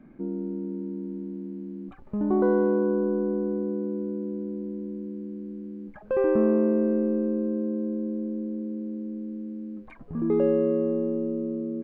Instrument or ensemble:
electric guitar